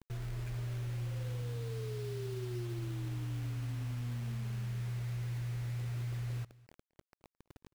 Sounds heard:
domestic sounds and home sounds